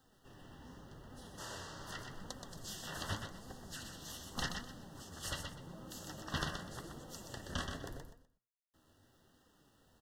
In this sound someone is turning the pages of a catalogue or a newspaper. It has been recorded with the Zoom Handy Recorder H2 very closely to the sound source. It has been recorded in the hall of the Tallers building in the Pompeu Fabra University, Barcelona. Edited with Audacity by adding a fade-in and a fade-out.
newspaper, catalog, paper, book, UPF-CS14, read, tallers, hall, turn, page, university, campus-upf